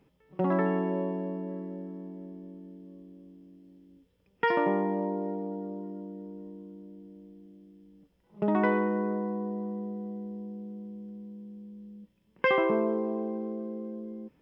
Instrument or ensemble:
electric guitar